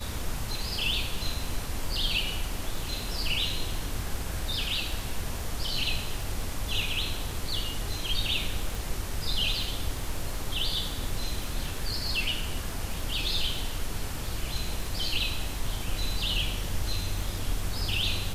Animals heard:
American Robin, Red-eyed Vireo